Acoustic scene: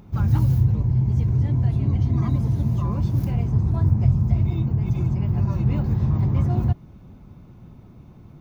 car